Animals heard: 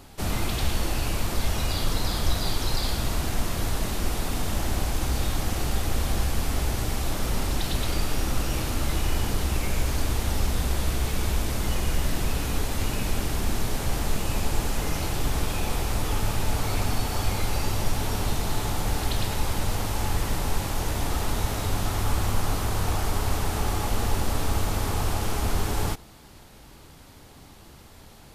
American Robin, Black-throated Green Warbler, Ovenbird, Wood Thrush